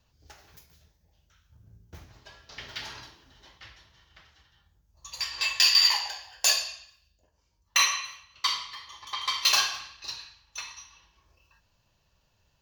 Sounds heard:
cutlery dishes